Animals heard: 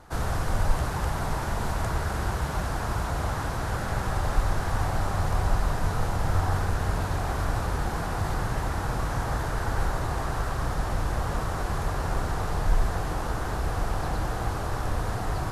American Goldfinch